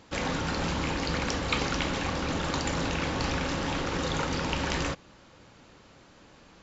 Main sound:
pump